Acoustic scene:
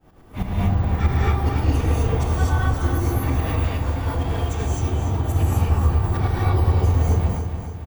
bus